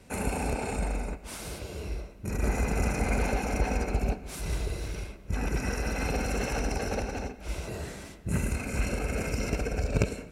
Creatue Pant (Slow)
The slow, steady pant of a monster patiently stalking its prey.
beast, beasts, creature, creatures, growl, growls, horror, monster, pant, scary